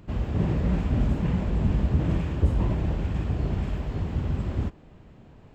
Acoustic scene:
subway